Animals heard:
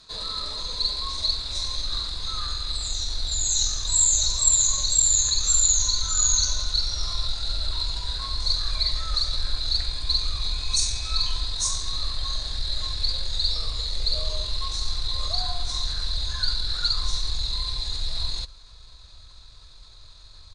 Black-faced Antthrush, Black-spotted Bare-eye, Dusky-throated Antshrike, Gilded Barbet, Plumbeous Pigeon, Ruddy Pigeon, Screaming Piha, White-throated Toucan